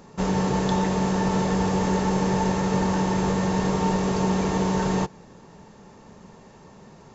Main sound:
pump